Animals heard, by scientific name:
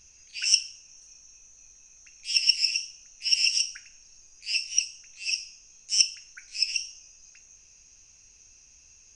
Dendropsophus minutus, Leptodactylus podicipinus